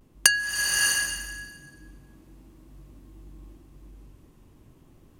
Knock on vase.
Recorded: 11-02-2013.
bottle, knock, tap, vase